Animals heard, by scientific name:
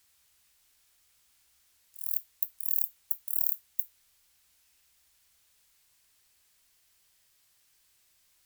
Barbitistes ocskayi